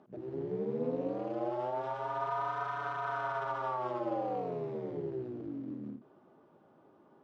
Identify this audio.
sound of my yamaha CS40M
synthesiser, fx, sound, sample